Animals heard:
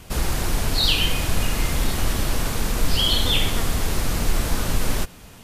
Blue-headed Vireo, Swainson's Thrush